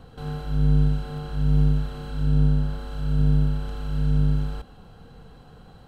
50Hz hum somehow modulating plus high frequency from a nearby room temperature control device
equipment: EM scanner, coil, Zoom H4
recorded in Dortmund at the workshop "demons in the aether" about using electromagnetic phenomena in art. 9. - 11.
50hz, noise, bass, tremolo, hum